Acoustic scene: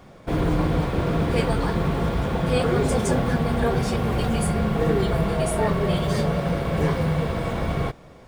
subway